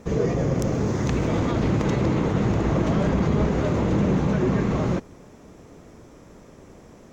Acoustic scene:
subway